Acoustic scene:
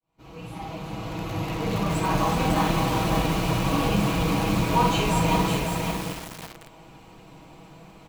subway